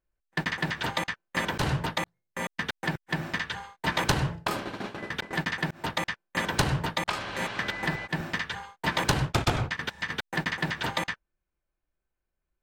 I recorded my printer with my iPhone and the Mikey from Blue Microphones. Then I edited, gated and processed the hell out of it.
120bpm, iphone, loop, mechanical, mikey, printer, rhythm, tenfour